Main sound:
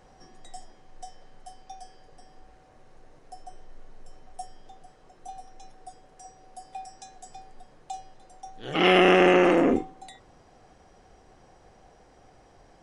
cowbell